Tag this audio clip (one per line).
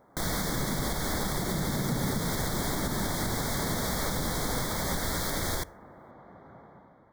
tone
wind
air
arctic
cold
winter